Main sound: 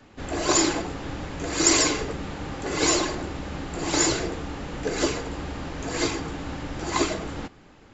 slide rail